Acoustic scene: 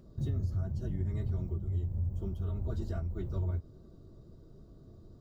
car